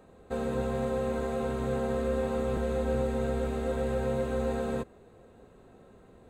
Created using spectral freezing max patch. Some may have pops and clicks or audible looping but shouldn't be hard to fix.
Sound-Effect, Perpetual, Soundscape, Everlasting, Background, Atmospheric, Still, Freeze